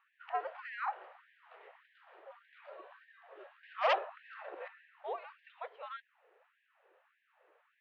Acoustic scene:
residential area